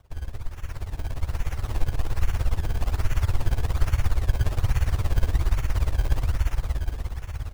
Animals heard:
Red-eyed Vireo